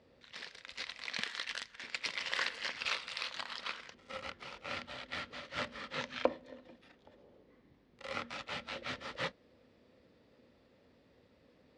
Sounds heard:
domestic sounds and home sounds